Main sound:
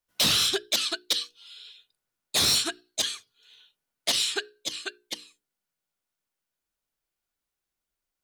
cough